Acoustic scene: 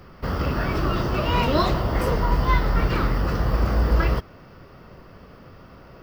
residential area